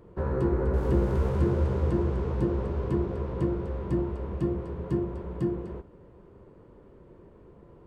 Orchestral Suspense Loop 1
Free!
120 bpm loop. Suspenseful and dramatic.
Horror, Spooky, Movie, Travel, Orchestral, Ambient, Scary, Music, Free, Atmosphere, Thriller, Passing, Chase, Being-Followed, Drone, Cluster, Snooping, Cinematic